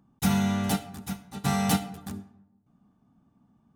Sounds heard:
guitar, plucked string instrument, musical instrument, music